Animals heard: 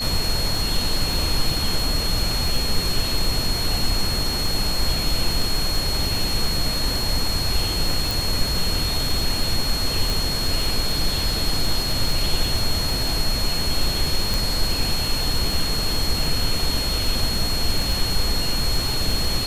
Ovenbird, Red-eyed Vireo